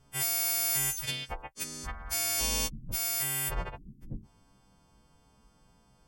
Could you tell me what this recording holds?
Abstract Percussion Loops made from field recorded found sounds